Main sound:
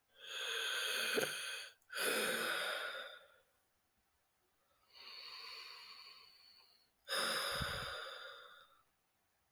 sigh